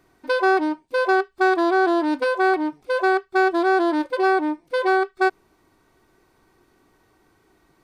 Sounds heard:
wind instrument and woodwind instrument, musical instrument, music